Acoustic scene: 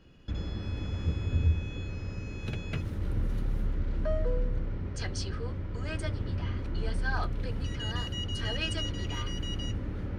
car